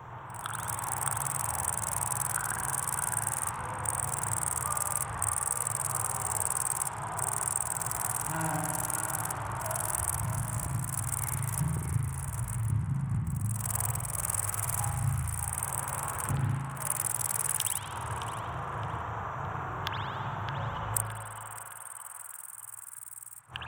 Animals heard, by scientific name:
Tettigonia viridissima